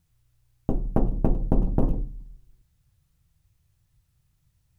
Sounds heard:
knock, door, domestic sounds and home sounds